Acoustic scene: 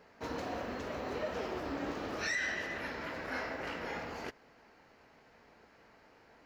crowded indoor